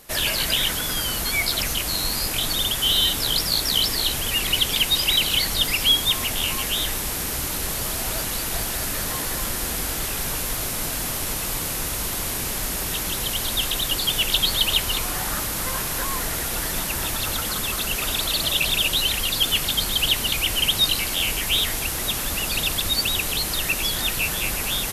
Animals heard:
Erckel's Francolin, Eurasian Skylark, House Finch